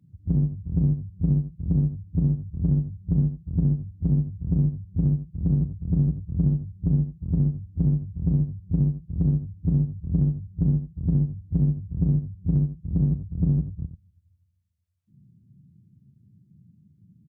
Most common sound we hear from outside the club.